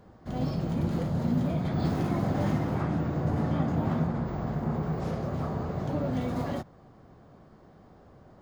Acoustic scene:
bus